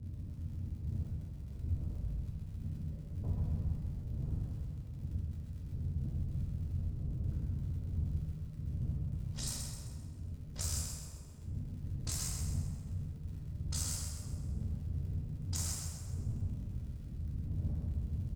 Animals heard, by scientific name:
Chorthippus brunneus